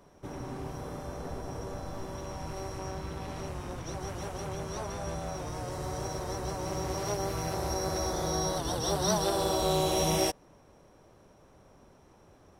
UAS Drone Pass 06
Field recording of a DJI Phantom 4 Pro flying by. Recorded with a Tascam DR-40.
drone, drone-flying-by, field-recording, flying